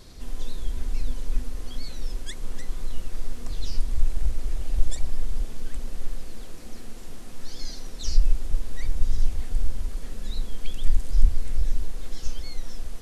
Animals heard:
Hawaii Amakihi